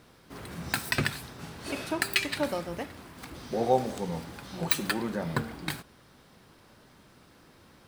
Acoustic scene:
restaurant